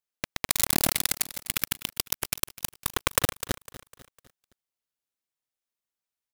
Queneau carton Plus moins rapide 02
grattement sur un carton alveolé
cardboard, paper, pencil, scrape, scratch, scribble